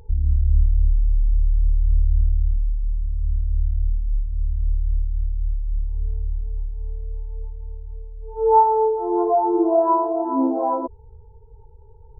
Chord One (Pad)
A chord of six notes transposed. In the final have the notes of the first chord separated.
Delcraftmusic.
transpose, silence